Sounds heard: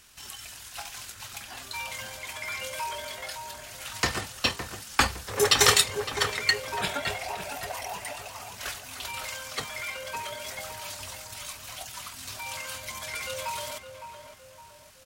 cutlery dishes, phone ringing, running water